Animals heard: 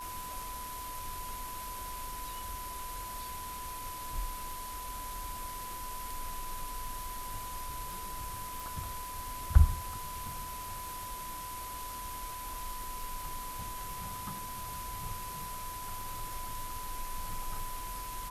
Hawaii Amakihi